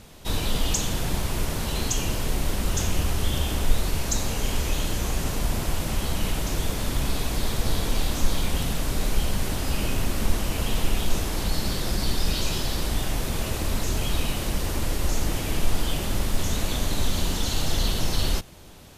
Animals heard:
Black-and-white Warbler, Eastern Wood pewee, Ovenbird, Red-eyed Vireo